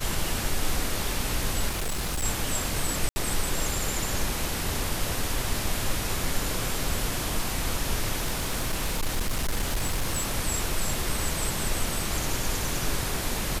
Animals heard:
Golden-crowned Kinglet